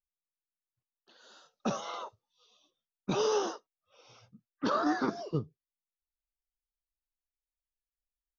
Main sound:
cough